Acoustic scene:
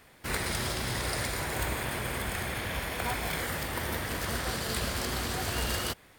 park